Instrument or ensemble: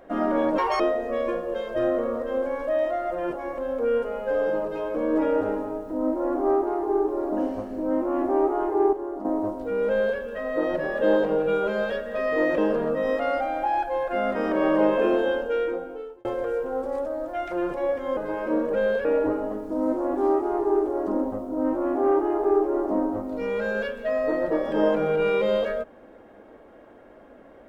wind octet